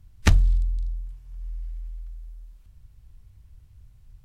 Balloon Bass 15
Balloon Bass - Zoom H2
Bass, sub